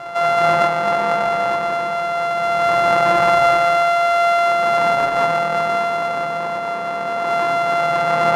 technogenic noise/hum (3/3) [synthesis]
a small, complex, dynamic drone created by automating the parameters of a free synthesizer for trance music (alpha plas t-forse)
is one of three samples
abstract, cyber-punk, drone, entropy, evil, freaky, fx, gore, horror, infernal, lava, mixed, overdose, plasma, rock-formation, rude, scattered, strange, stream, weird